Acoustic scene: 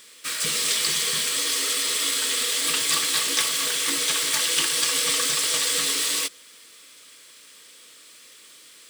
restroom